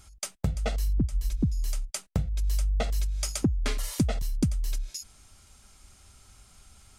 valine-drums
valine, drums, track, full